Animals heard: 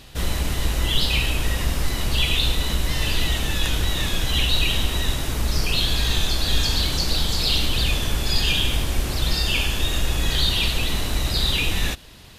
Blue Jay, Ovenbird, Red-eyed Vireo